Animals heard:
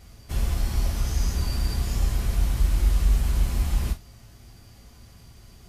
Black-throated Green Warbler, Hermit Thrush